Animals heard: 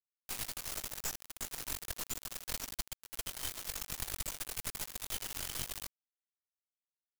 Rufous-capped Warbler